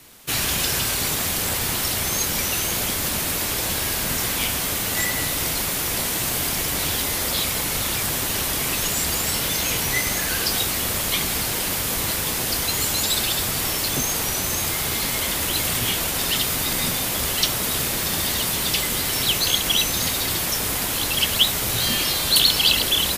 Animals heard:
Superb Starling